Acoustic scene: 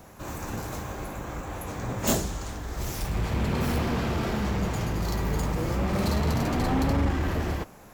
bus